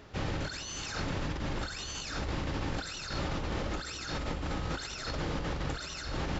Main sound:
slide rail